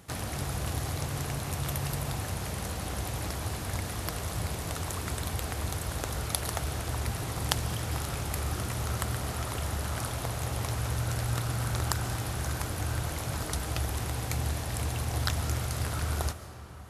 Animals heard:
American Crow